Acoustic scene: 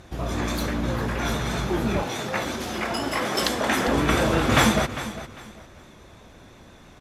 restaurant